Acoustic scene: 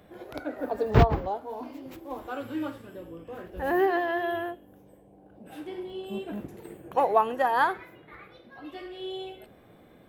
crowded indoor